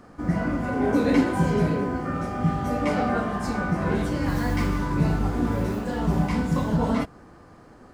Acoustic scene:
cafe